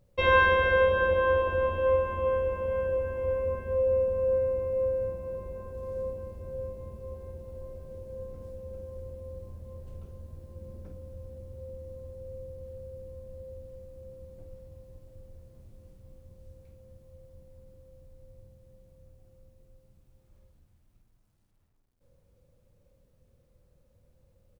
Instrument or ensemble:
grand piano